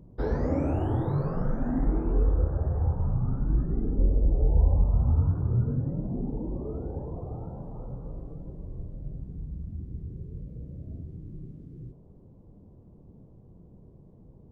Something big just left, not sure what it was.
alien, atmosphere, atmospheric, sound-fx, space, synthetic-atmospheres, technology